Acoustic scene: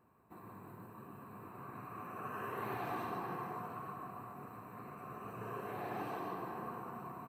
street